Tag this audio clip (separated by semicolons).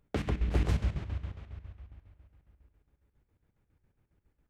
achievement; celebrate; complete; epic; fantasy; fear; frightening; frightful; game; gamedev; gamedeveloping; games; gaming; horror; indiedev; indiegamedev; jingle; rpg; scary; sfx; terrifying; video-game; videogames; win